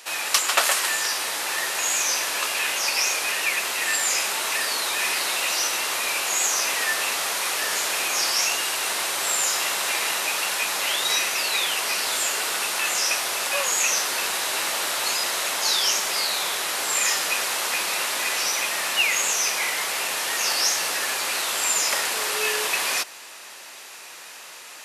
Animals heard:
Rufous-collared Sparrow, Streaked Saltator, White-tipped Dove